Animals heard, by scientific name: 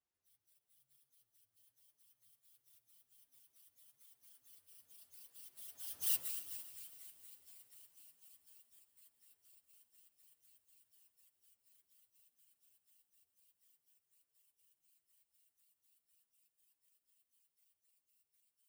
Vichetia oblongicollis